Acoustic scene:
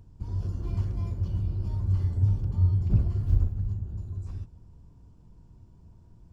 car